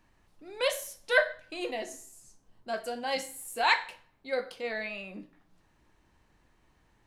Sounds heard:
female speech and woman speaking, yell, speech, human voice, shout